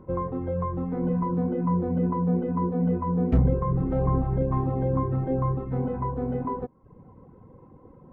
Extract of "Aurora" Piano ambiance sound.
Synths:Ableton live,Silenth1,kontakt,masive.